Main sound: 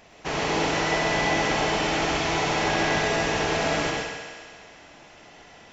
fan